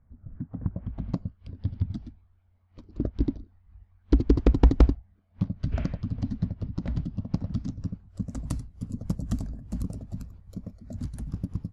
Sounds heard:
computer keyboard, typing, domestic sounds and home sounds